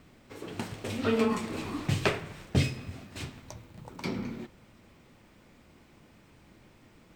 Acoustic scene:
elevator